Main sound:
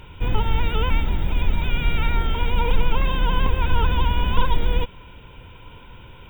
mosquito